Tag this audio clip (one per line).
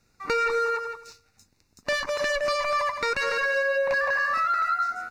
guitar
tube